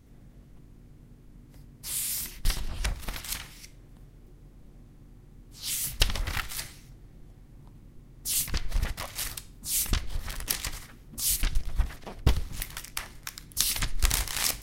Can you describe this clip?
Paper turning 2
More paper being turned. Good for office sound effects.
foley, office, office-sounds, Paper, rustle, turning